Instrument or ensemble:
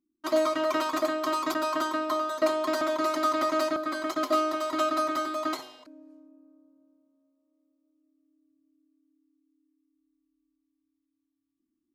dan tranh